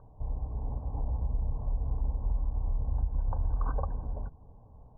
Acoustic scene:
car